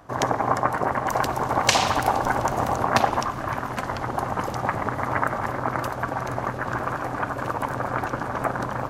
This is a bubbling cauldron created for the witches scene in a production of Macbeth, and was created by combining 19842_Jace_boiling_bubbles2 and 30322_pcaeldries_FireBurning_v2,and then processing and looping the resulting mix. Thank you Jace & pcaeldries!
bubbling, crackling, effects, liquid, noise, reduced, reverb, sound